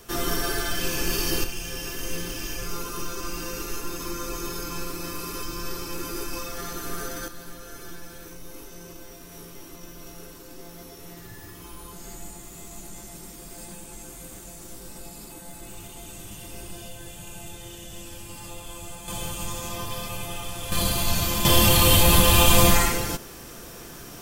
Longer sequences made with image synth using fractals, graphs and other manipulated images. File name usually describes the sound...
image, space, synth